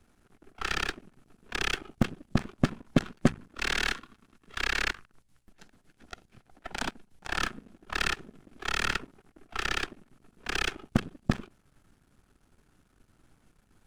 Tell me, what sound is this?
Spider Call
The purring mating song of a jumping spider. cleaned up as best I could
vocalization, monster, arachnid, horror, purr, creature, beast, spider, clicking